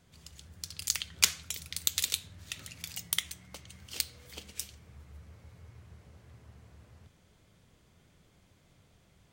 aluminium-pills
This is the sound of pulling a pill out of a plastic and aluminum packaging
Este es el sonido de sacar una pastilla de un empaque de plástico y aluminio
Grabado en Apple Watch Series 6